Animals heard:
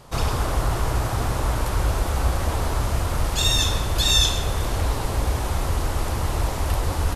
Blue Jay, unidentified bird